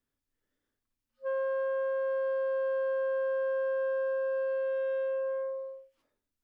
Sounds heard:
wind instrument and woodwind instrument, musical instrument, music